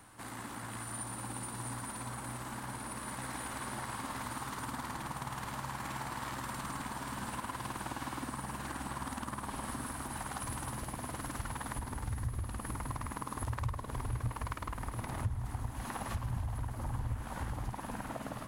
EuroCopter AS350B3 take-off
helicopter, take, EuroCopter, off